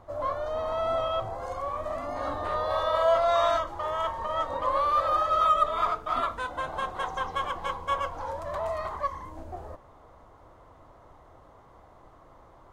KE4966QX
farm, chicken